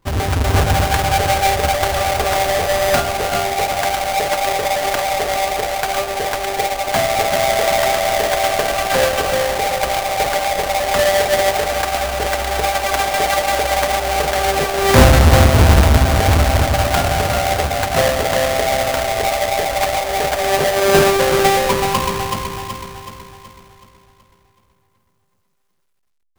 Corporate company introduction video
Very simple track that could be used in a product video or something to advertise a service/product.